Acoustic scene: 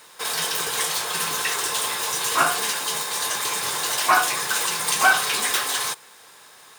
restroom